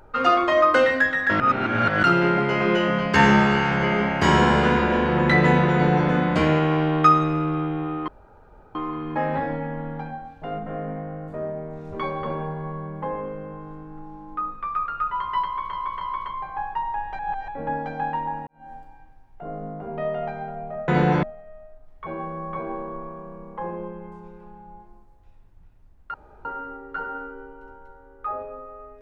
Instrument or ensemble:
solo piano